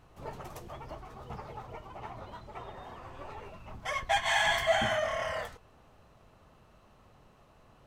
chicken flock
clucking, farm, chicken, rooster, cluck, hen, chickens, cock, chirp, bird